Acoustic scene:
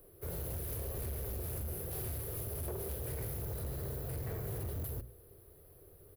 cafe